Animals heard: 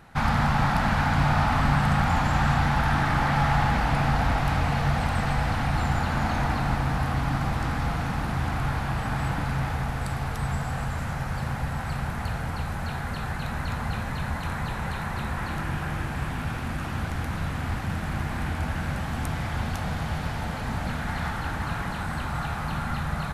Black-capped Chickadee, Northern Cardinal